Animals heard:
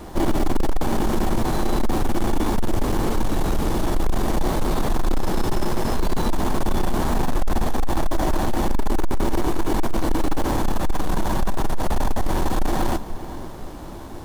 Black-capped Chickadee, Black-throated Green Warbler, Ovenbird